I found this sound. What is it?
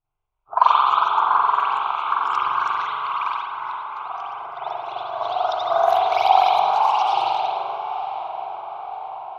delphiz H2O MOUTH SHAKE 2
Delphi is shaking water in his mouth!
fx, h2o, mouth, noise, shake, shaker, water